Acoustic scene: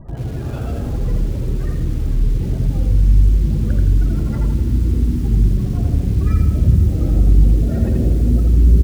residential area